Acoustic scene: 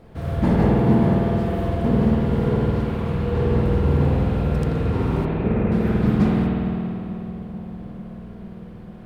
subway